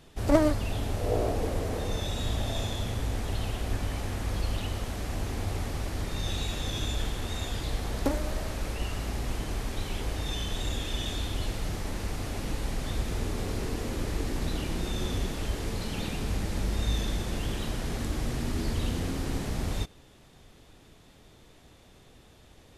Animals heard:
Blue Jay, Red-eyed Vireo